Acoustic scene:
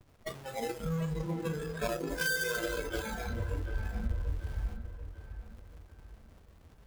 elevator